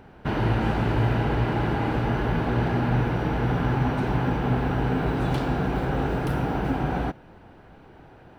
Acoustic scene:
subway station